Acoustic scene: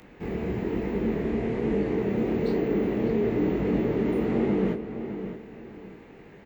subway